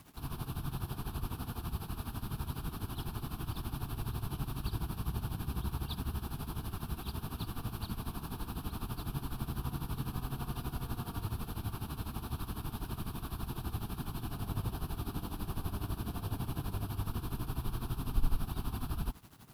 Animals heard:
Hawaii Amakihi, House Finch